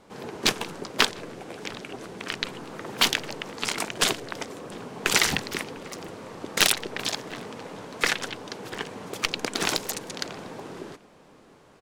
Rock walking river
Recorded at Eagle Creek trail on Tascam HDP2 using a Sterling Audio ST31 microphone.
field-recording, Nature, oregon, stream, waterfall